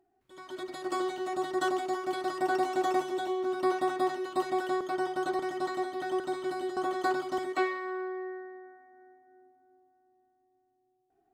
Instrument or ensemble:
dan tranh